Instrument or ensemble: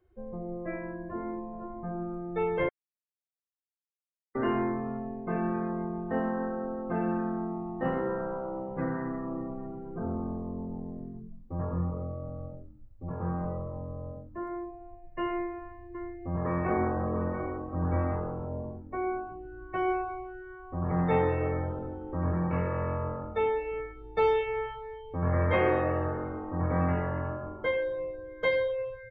solo piano